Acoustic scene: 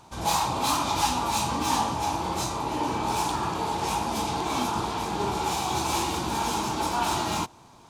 cafe